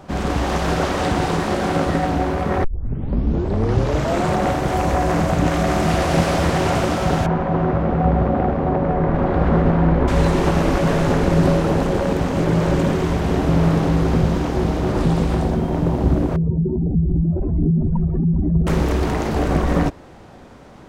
Forest rain Atmo Fantasy